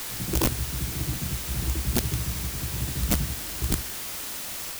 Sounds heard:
keyboard typing